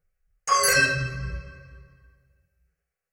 HUD-CLOSE01
beep, bleep, blip, click, event, game, hud, sfx, startup